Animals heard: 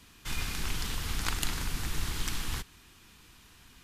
Wood Thrush